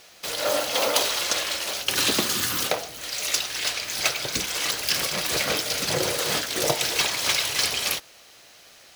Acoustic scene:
kitchen